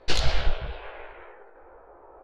Firing Singleshot Rifle 2
Field recording of a rifle # 4.
rifle, firing, shooting, Firearm, gun, shot, FX, weapon